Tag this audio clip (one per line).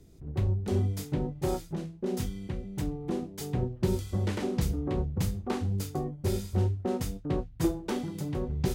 jazz
samples
vst